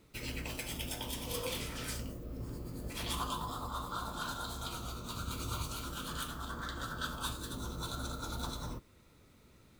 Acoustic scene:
restroom